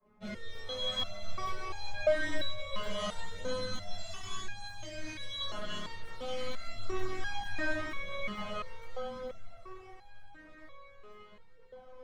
Prepared Piano 3
Created in u-he's software synthesizer Zebra, recorded live to disk in Logic, processed in BIAS Peak.
prepared-piano, synthesized, metallic, abstract, processed